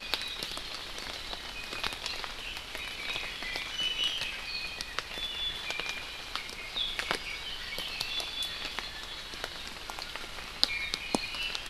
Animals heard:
Iiwi, Red-billed Leiothrix